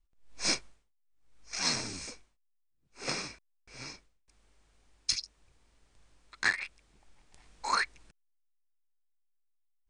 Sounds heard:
respiratory sounds